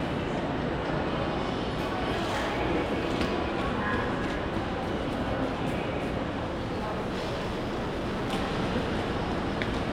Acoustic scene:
crowded indoor